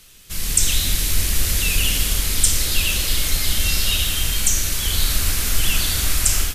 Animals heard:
Eastern Chipmunk, Hermit Thrush, Ovenbird, Red-eyed Vireo